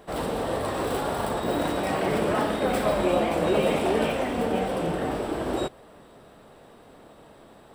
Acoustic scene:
subway station